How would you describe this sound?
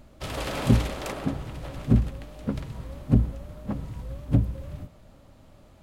Windscreen Wipers in the Rain Loop (3)
Fully Loopable! Rain and wind with wipers on a fast speed recorded inside a car.
For the record, the car is a Hyundai Getz hatchback.
The audio is in stereo.
pitter-patter, ambient, ambience, automobile